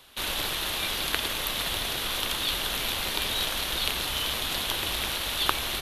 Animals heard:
Hawaii Amakihi